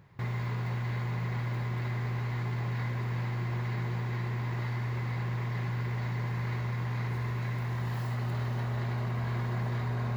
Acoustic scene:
kitchen